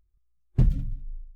Wall Bump 1
A single bump sound from me accidentally hitting the wall while recording videos. I liked the sound of it so I uploaded it here. It was recorded with a Blue Yeti Microphone using Audacity.
hit, dry, surface, wood, wall, hollow, thump, thud, knock, bump, low-pitch, impact, low-rumble